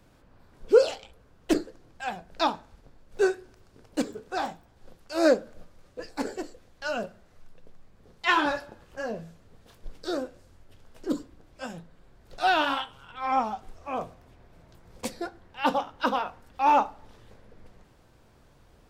man being hit ouch painful yelling beatdown 1
beatdown, grunt, pain, hit